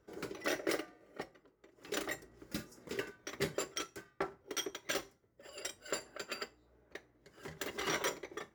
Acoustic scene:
kitchen